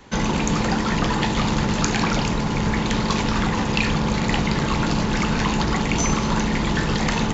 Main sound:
pump